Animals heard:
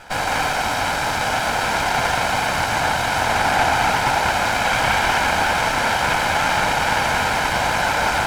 Northern Cardinal